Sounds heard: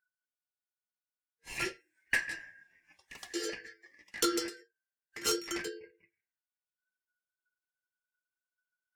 chink and clink, glass